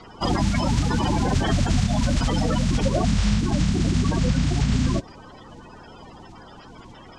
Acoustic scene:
street